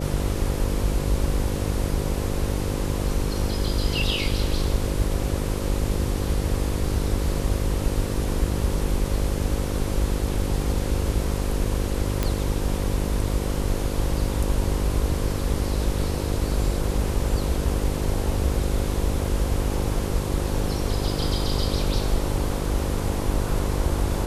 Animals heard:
Northern Waterthrush, Yellow-throated Vireo